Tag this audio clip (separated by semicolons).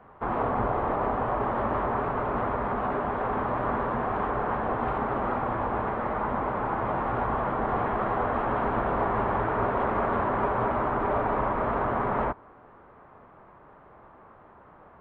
ambience; cars; city; highway; noise; pollution; road; street; traffic; urban